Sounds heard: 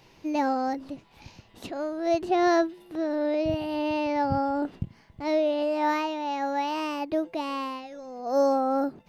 singing, human voice